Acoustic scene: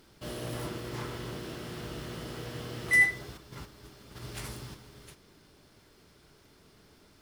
kitchen